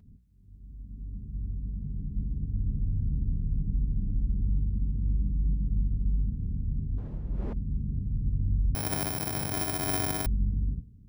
low atmosphir
suspended sound low key for Fatal scenes
atmosphir, low, music, suspended